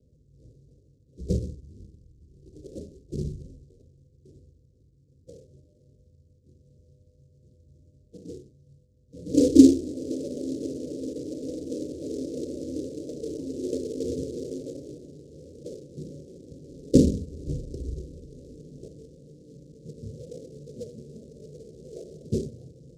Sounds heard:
door open close, footsteps, light switch, running water, toilet flushing